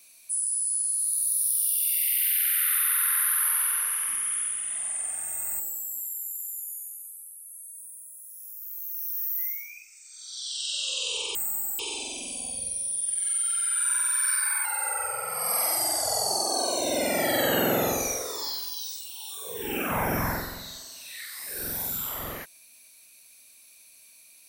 Fun with Bitmaps & Waves! Sweet little program that converts bitmap photos into sound! Added some reverb and stereo affects in Ableton.
ambiance, ambience, ambient, atmosphere, background, bitmaps-and-waves, electronic, image-to-sound, sci-fi, soundscape, trees